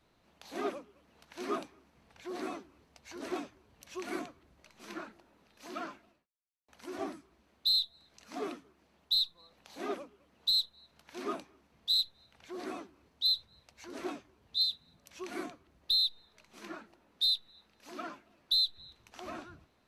Martial Arts U.S. Army Training
Soldiers training hand to hand combat. First a version without whistles, then the original version with the trainer's whistle.